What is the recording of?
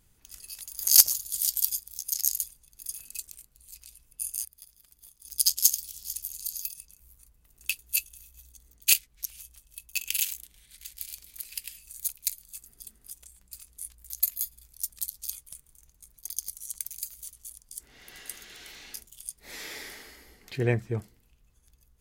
Various sounds from manipulating a stopwatch.